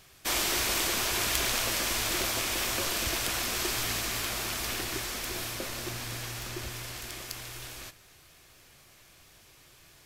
Water on Coal
Putting out the heat of the coal from a BBQ.
Recorded with Zoom H2. Edited with Audacity.
bbq, burning, coal, extinguish, firefighter, firefighting, grill, off, put-out, put-out-fire, quench, slake, steam, water